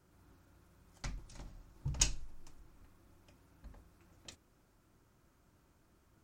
Door click
Quiet closing of a door long range.
click, close, door, soft